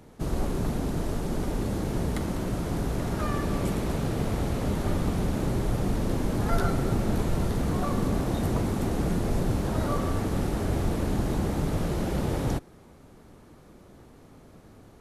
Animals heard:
Canada Goose